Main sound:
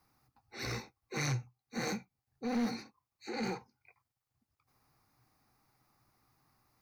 throat clearing